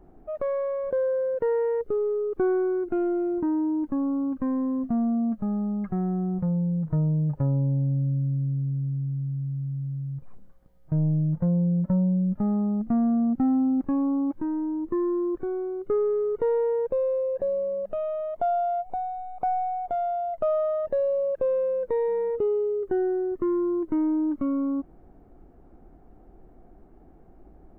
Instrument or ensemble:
electric guitar